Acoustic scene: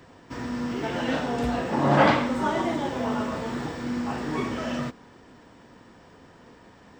cafe